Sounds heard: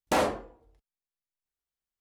explosion